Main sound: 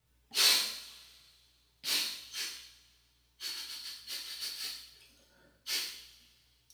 sniff